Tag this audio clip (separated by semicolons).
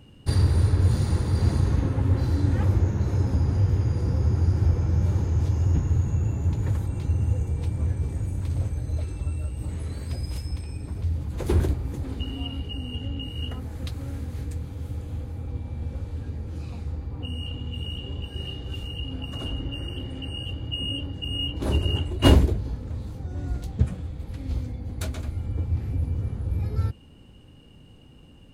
doors-closing; doors-opening; field-recording; passengers; Tram